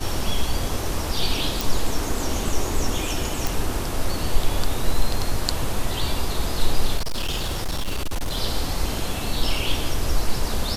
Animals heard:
Black-and-white Warbler, Chestnut-sided Warbler, Eastern Wood pewee, Ovenbird, Red-eyed Vireo, Winter Wren